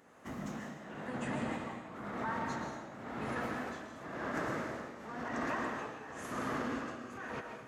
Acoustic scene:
subway station